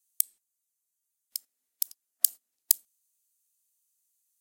essen mysounds denis
loadstones clicking to each other
object, mysound, germany, Essen